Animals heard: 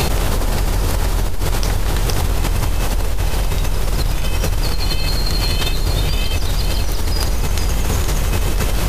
Red-breasted Nuthatch, Winter Wren